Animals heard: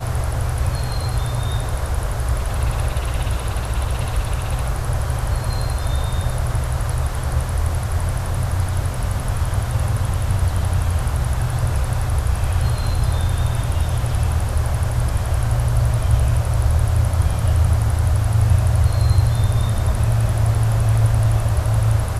Black-capped Chickadee